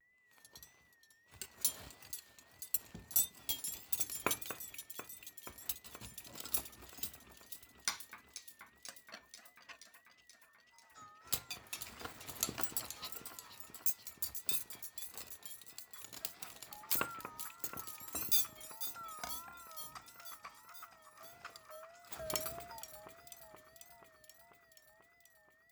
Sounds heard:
cutlery dishes, phone ringing